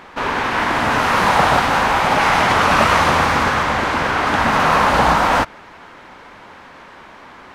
GBB center span east
Ambient recording of the Golden Gate Bridge in San Francisco, CA, USA at the center of the span, east side: traffic noise. Recorded December 18, 2008 using a Sony PCM-D50 recorder with wind sock.